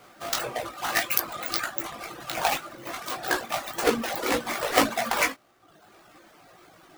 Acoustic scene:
restroom